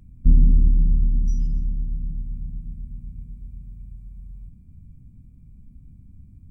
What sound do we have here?
Percussive sounds recorded by hitting with the hands a steel plate, part of the exhaust of a giant engine.
cinematic, dark, deep, gloomy, machine, mistery, movie, percussion, plate, steel, steeldrum